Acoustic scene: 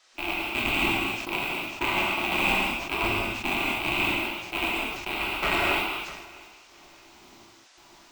elevator